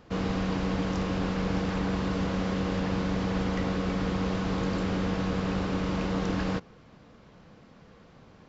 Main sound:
pump